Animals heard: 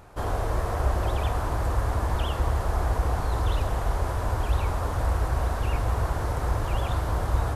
Red-eyed Vireo